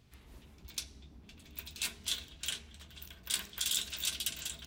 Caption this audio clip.
padlocks and chains
chains, noise, padlock